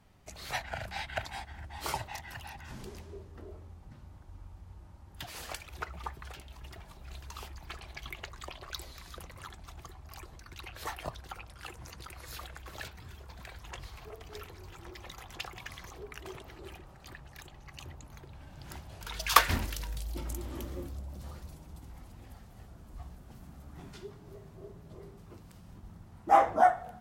Dogs Drinking Water
My pug and terrier drinking water after a long walk. Recorded with iPhone 8.
dog, drink, drinking, gulp, water